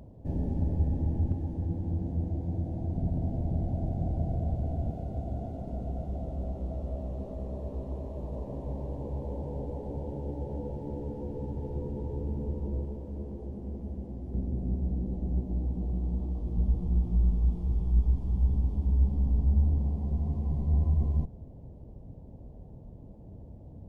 Haunting Ambiance
Another creepy, rumbling, 100% seamless ambient soundtrack, this time with some very spooky phantom-like moaning! The only thing missing is some ghostly rattling chains ;)
Made in Audacity.
ambient, creepy, dark, eerie, fear, haunted, horror, loop, loopable, phantom, rumble, scary, seamless, spooky, suspense, voices